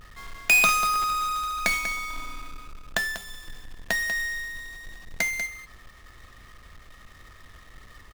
Just before I could make a proper recording this music box broke down. Now it plays in slow motion, resulting in a cinematic effect.